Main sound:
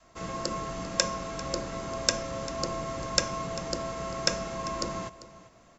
valve